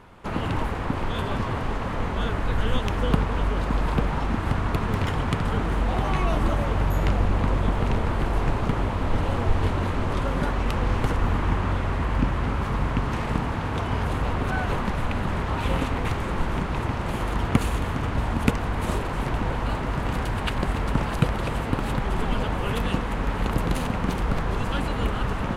Playing basket and talking in Korean. Intense traffic in the background. Bicycle.
20120616
field-recording, seoul